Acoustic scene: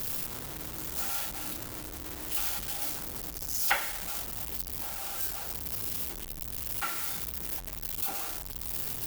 kitchen